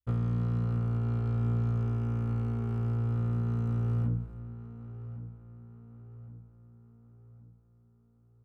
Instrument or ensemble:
contrabass